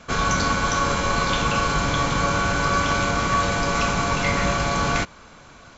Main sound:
pump